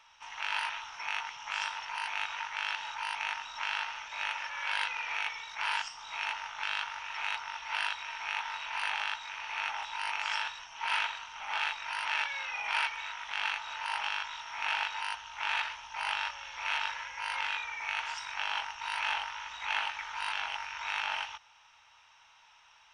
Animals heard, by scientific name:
Dendropsophus minutus, Physalaemus albonotatus, Scinax fuscovarius